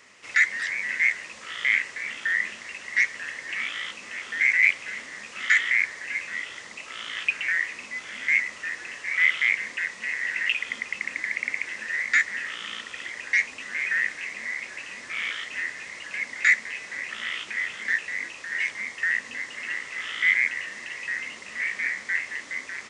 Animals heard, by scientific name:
Boana bischoffi, Sphaenorhynchus surdus